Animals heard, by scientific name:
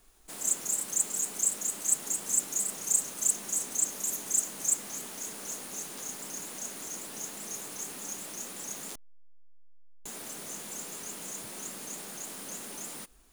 Poecilimon thoracicus